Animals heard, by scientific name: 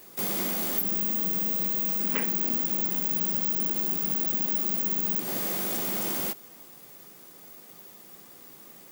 Chorthippus mollis